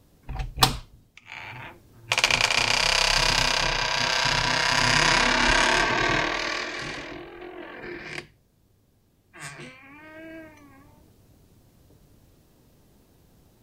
creepy door opening
creepy, door, horror, opening, sinister, spooky